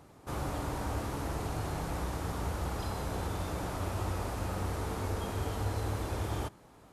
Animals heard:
Hairy Woodpecker